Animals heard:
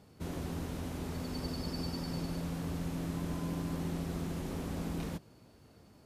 Dark-eyed Junco